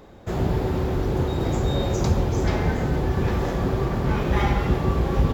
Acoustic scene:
subway station